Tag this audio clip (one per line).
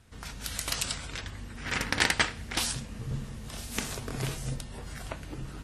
paper
turning-pages